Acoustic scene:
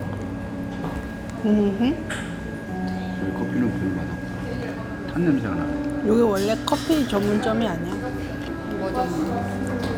crowded indoor